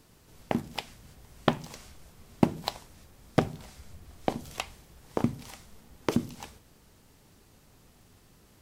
ceramic 08a womanshoes walk
Walking on ceramic tiles: woman's shoes. Recorded with a ZOOM H2 in a bathroom of a house, normalized with Audacity.
footsteps, steps